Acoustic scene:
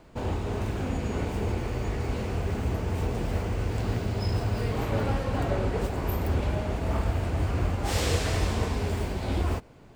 subway station